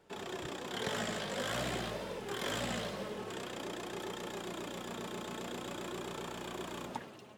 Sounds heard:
engine